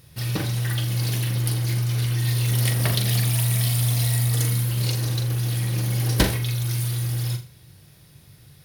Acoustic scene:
kitchen